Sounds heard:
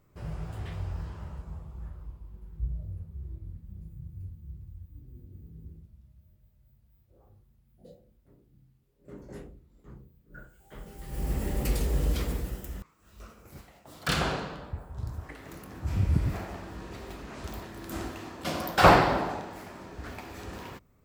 door open close, footsteps